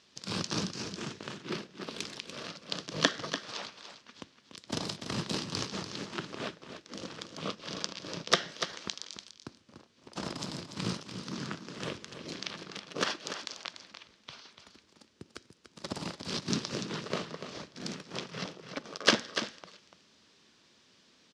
I'm cutting bread with a bread knife
bread, cut, cutting, edible, food, kitchen, knife, seed, seeds, slice, slicing, work